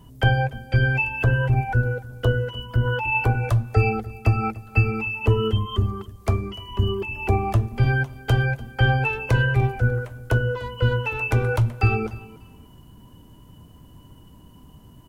Genre: Cute, Happy
I was exploring some presets on VST and I encountered some weird/unique presets that are highly compatible with the cute music genre. So I've made this cute background music.